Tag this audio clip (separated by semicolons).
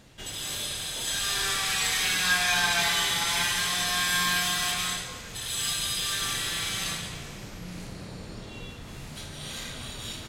ambiance; ambience; constructing; field-recording; street